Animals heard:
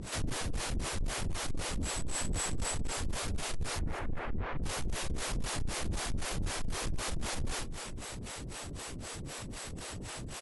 Golden-crowned Kinglet